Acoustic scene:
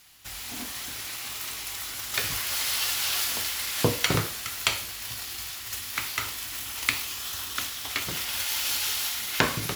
kitchen